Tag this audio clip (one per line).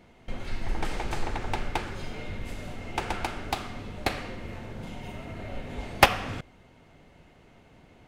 bar
campus-upf
closing
door
slowly
UPF-CS12